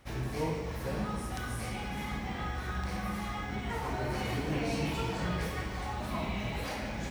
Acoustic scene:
cafe